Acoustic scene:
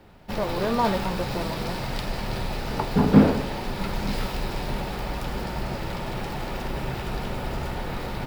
restaurant